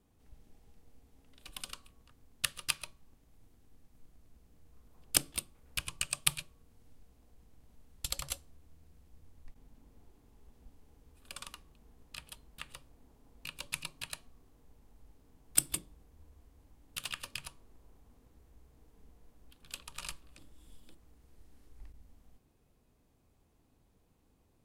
Mechanical keyboard clicking. Different keys (1)
Keycap Clicks 1 cherry mx clear switch
Mechanical keyboard clicking. Different keys
Cherry mx clear mechanical switches
The Cherry MX Clear switch is a medium stiff, tactile, non-clicky mechanical keyboard switch in the Cherry MX family.
The slider is not actually clear but colourless (in effect, translucent white). The word Clear is Cherry's own designation to distinguish it from the older Cherry MX White which is a clicky switch. Older types of the "white" also have translucent white sliders and are therefore visually indistinguishable from clears.
The Cherry MX Tactile Grey switch is used for space bars in keyboards with Cherry MX Clear switches. It has a similarly-shaped stem but a stiffer spring.
MX Clear is reported to have first appeared in 1989; however, it was included in a March 1988 numbering system datasheet for MX switches so it is assumed to have been in production in 1988 or earlier.
cherry, clear, clicking, clicks, key, keyboard, keycaps, mechanical, mx, switches